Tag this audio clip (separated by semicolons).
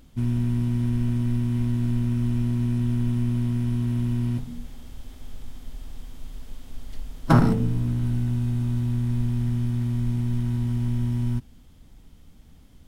electricity; electric; buzz; light; power; hum